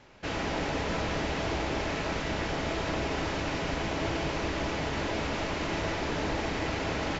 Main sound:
fan